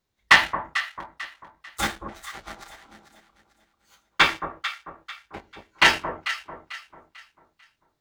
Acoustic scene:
kitchen